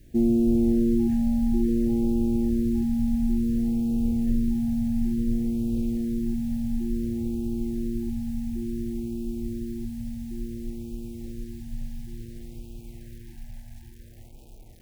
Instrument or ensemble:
grand piano